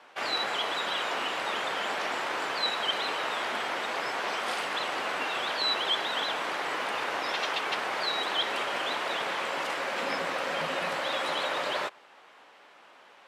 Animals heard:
Red-backed Scrub-Robin